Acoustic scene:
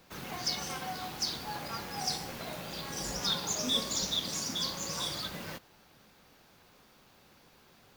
park